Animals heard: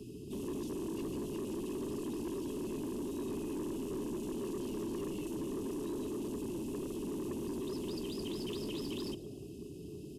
Erckel's Francolin, Hawaii Amakihi